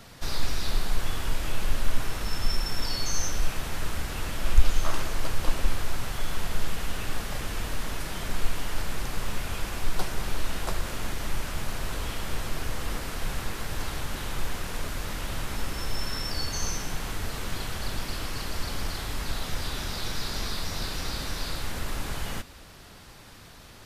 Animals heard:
Black-throated Green Warbler, Ovenbird, Red-eyed Vireo